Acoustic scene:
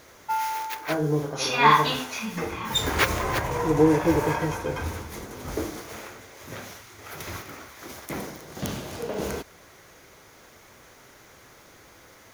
elevator